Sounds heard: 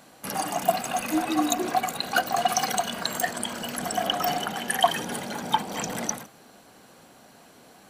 fill (with liquid), trickle and dribble, liquid, pour